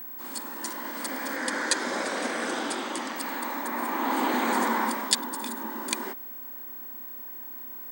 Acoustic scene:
street